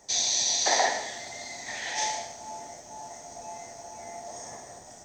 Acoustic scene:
subway